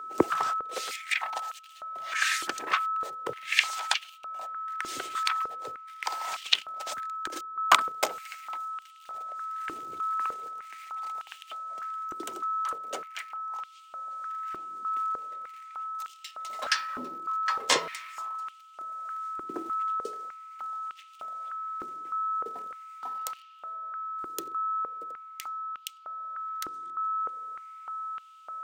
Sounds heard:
door open close, footsteps